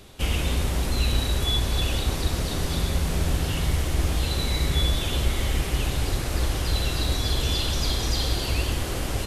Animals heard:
Black-capped Chickadee, Ovenbird, Red-eyed Vireo, Veery